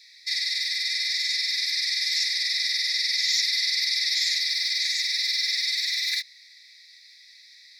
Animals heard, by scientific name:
Psaltoda harrisii